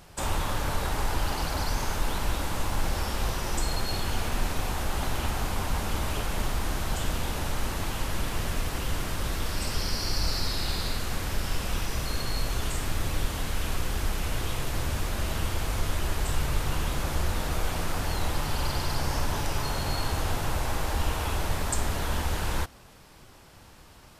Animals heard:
Black-throated Blue Warbler, Black-throated Green Warbler, Eastern Chipmunk, Pine Warbler